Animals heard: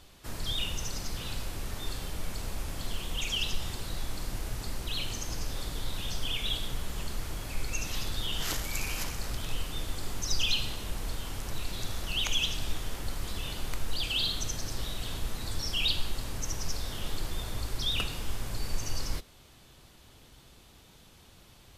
Black-capped Chickadee, Red-eyed Vireo, Scarlet Tanager